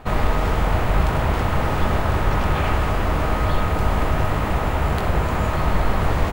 Noise at Novosibirsk center. Recorded in the city square in the center of Novosibirsk. Sound of car klaxon.
Recorded: 2013-11-20
XY-stereo.
Recorder: Tascam DR-40
ambiance, ambience, ambient, atmosphere, car-klaxon, city, field-recording, noise, people, rumble, soundscape, street, town